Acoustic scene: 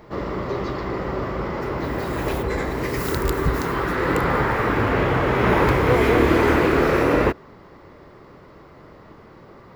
residential area